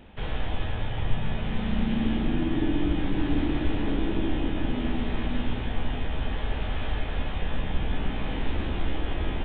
spooky 56k modem aohell
56k modem with various effects... stretched and quad etc..